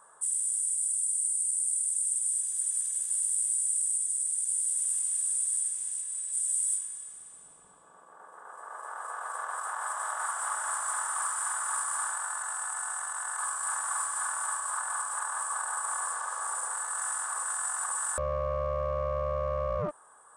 elektronische reel
Created with the Make Noise Tape & Microsound Music Machine for use in the Make Noise Morphagene.